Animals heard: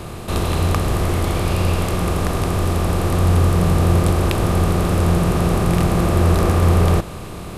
American Robin